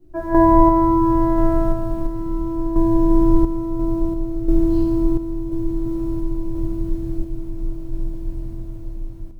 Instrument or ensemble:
grand piano